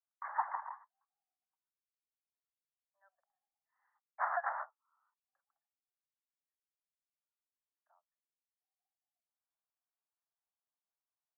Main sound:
laughter